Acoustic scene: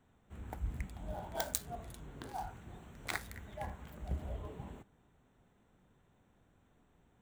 park